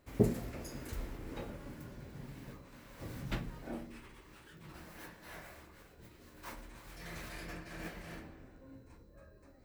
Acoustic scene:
elevator